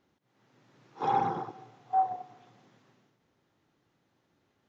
Sonido de apagar una mecha.